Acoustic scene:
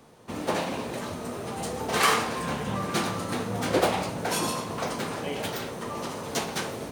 cafe